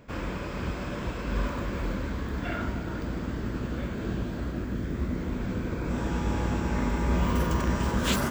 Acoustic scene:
residential area